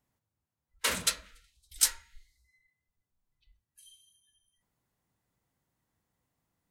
GATE: This is the result of closing a gate and put the lock clang, I found interesting because the sound can be appreciated that there is a modern gate oxide can even intuit the same.
I used ZOOM H4 HANDY RECORDER with built- in microphones.
I modified the original sound and added equalized and compression.